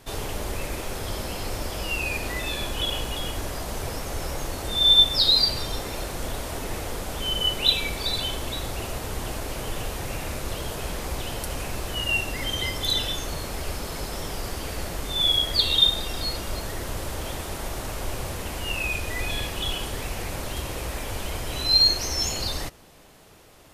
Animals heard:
Black-headed Grosbeak, Hermit Thrush, Hermit Warbler, Orange-crowned Warbler